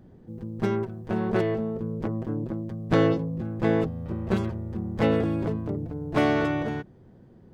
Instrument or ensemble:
acoustic guitar